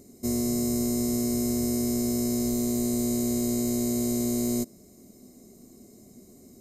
neon tube fluorescent light hum cu2 wider
fluorescent, light